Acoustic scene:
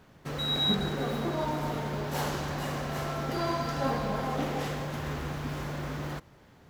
subway station